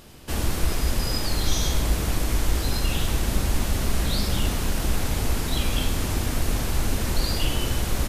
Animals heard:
Black-throated Green Warbler, Red-eyed Vireo